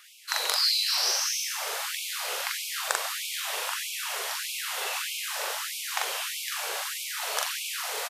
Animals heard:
Black-throated Blue Warbler, Red-eyed Vireo